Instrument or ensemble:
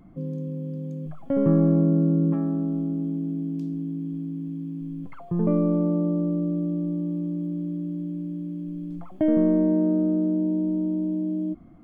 electric guitar